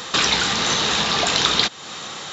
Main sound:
pump